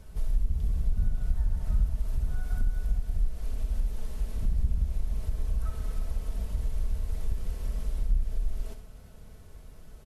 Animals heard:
Canada Goose